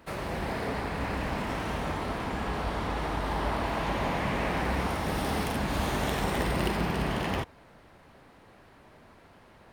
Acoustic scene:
street